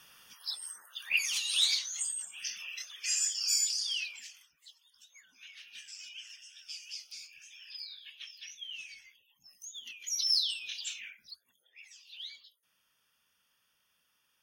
Birds Forest Nature
Birds, Nature, Forest